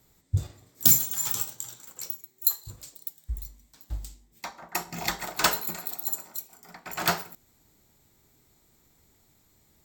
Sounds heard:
door open close, footsteps, keychain